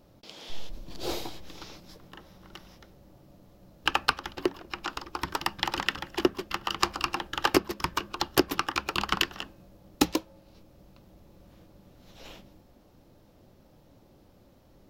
Recorded with my phone (op5t). Used the sound for my own video uploading in case it can be to use for someone out there. Typing speed around 70-80 wpm if I had to guess.
Keyboard is a Corsair K70 (2016 edition).